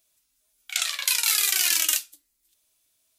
One of those bendy straw tube things